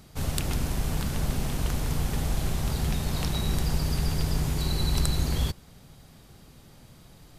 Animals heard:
Winter Wren